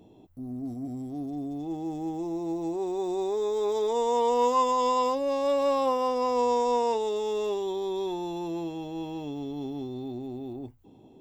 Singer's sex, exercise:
male, scales